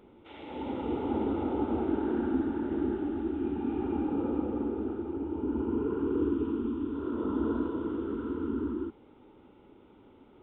horror Ghost low-pitched sound
I created this sound with my voice in Adobe Audition CC 2017 and then I used the Crowd Chamber plugin to do the ghost effect. Then, I used the PitchWheel plugin to make a more serious sound.
ghost, haunted, phantom, terror